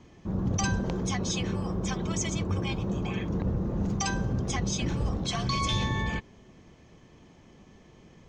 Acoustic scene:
car